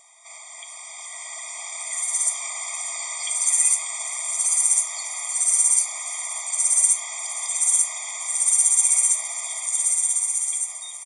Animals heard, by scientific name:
Sphaenorhynchus surdus